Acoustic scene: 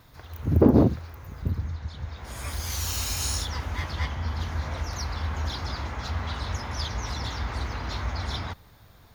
park